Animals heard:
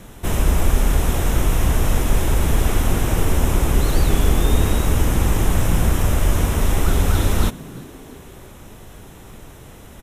Eastern Wood pewee, Ovenbird